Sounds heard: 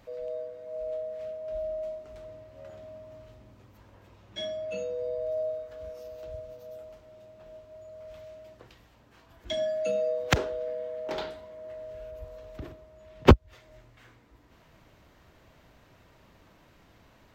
bell ringing, footsteps